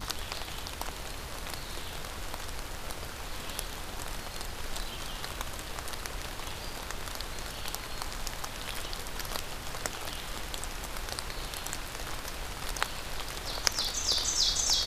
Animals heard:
Eastern Wood pewee, Ovenbird, Red-eyed Vireo